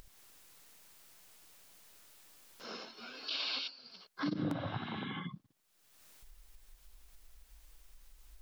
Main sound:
sigh